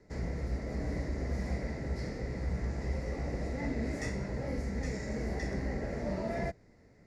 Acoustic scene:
crowded indoor